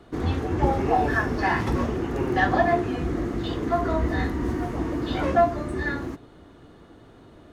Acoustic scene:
subway